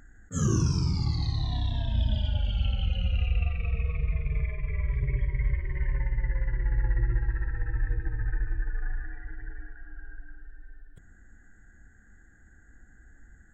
Spaceship Engine Landing
I am doing a growling sound using a preset called Powering Down.
To ME this sounds like a spaceship landing or is powering down.
To you this sound can be anything you all like.